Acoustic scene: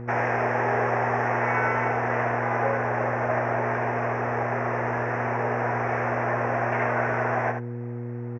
street